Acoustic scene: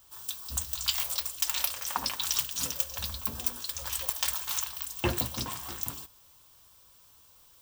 kitchen